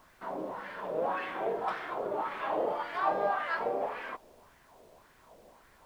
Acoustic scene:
cafe